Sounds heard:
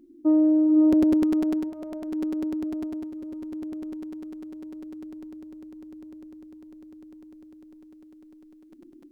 bass guitar, guitar, plucked string instrument, musical instrument, music